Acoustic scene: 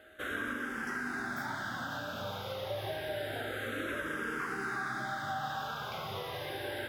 cafe